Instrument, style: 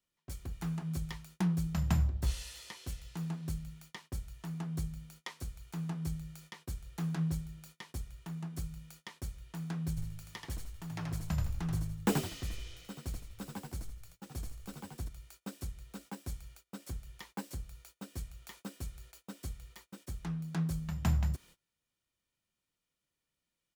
drum kit, afrobeat